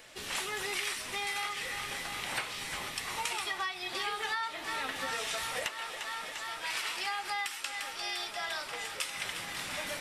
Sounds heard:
conversation, speech, human voice